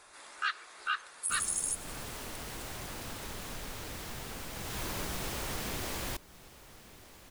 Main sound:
lawn mower